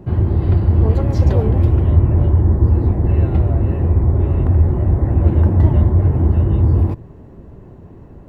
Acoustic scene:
car